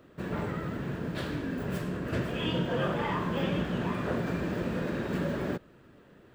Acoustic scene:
subway station